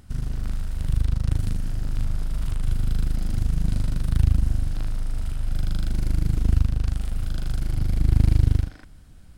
vibrations plastic
Running a muscle massage gun over a plastic bag on a carpet. I don't know who would use this, but I find the sound quite pleasing.
plastic, buzz, vibrations, mechanical, massage, machine, stereo, vibrator